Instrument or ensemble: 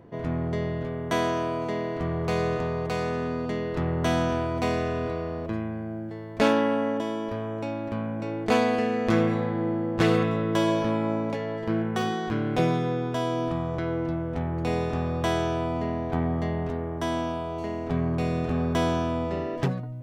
acoustic guitar